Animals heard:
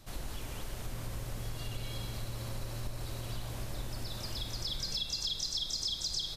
Black-throated Blue Warbler, Ovenbird, Pine Warbler, Red-eyed Vireo, Wood Thrush